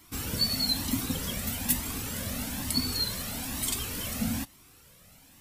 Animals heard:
Red-backed Scrub-Robin